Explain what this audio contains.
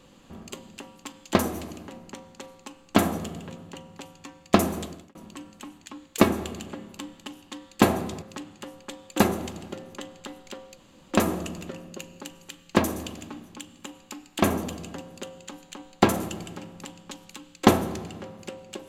SPANISH DRUM EDIT 1a
(Additional) Music by Christopher Peifer
beat, castanets, drums, hand-drum, loop, percussion, shaky-egg, Spanish